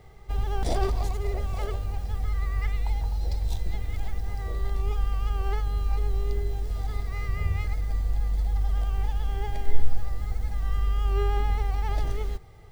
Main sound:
mosquito